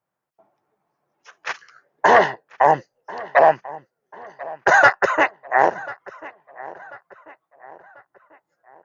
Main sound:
cough